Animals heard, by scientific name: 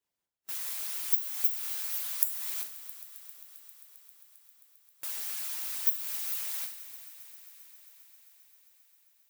Yersinella raymondii